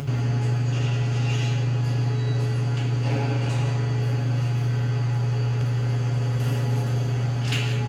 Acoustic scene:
elevator